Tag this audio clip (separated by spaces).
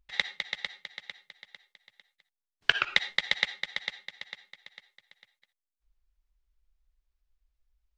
dots message messenger texting three typing writing